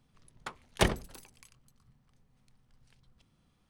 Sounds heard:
car, motor vehicle (road), vehicle